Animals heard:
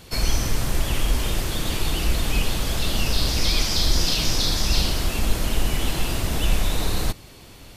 Black-throated Blue Warbler, Black-throated Green Warbler, Ovenbird, Red-eyed Vireo, Scarlet Tanager